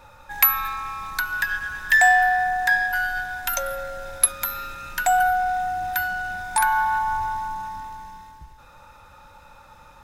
This is my very old, rusty, squeaky music box that plays "What Child is This." It's so old that it plays really slowly, so I had to speed it up electronically. You can even hear the whirs it makes.
greensleeves, music, xmas, antique, music-box, christmas